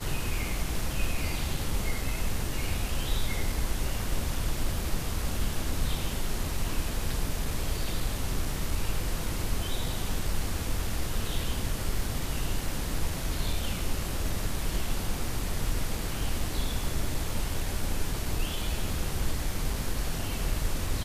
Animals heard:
American Robin, Blue-headed Vireo